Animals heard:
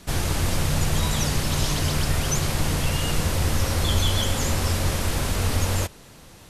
Yellow-throated Euphonia